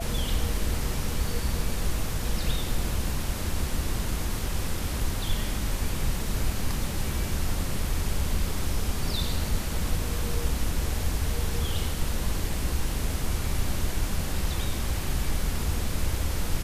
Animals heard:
Black-throated Green Warbler, Blue-headed Vireo